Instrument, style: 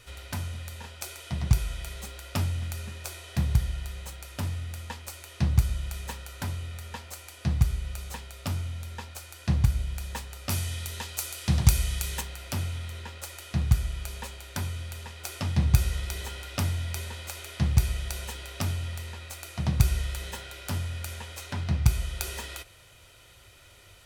drum kit, latin